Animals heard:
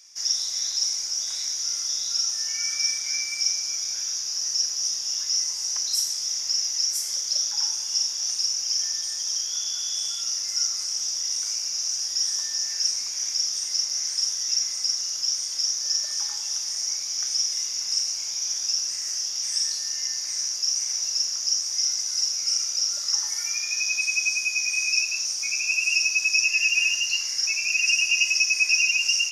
Collared Trogon, Gray Antbird, Hauxwell's Thrush, Ringed Woodpecker, Russet-backed Oropendola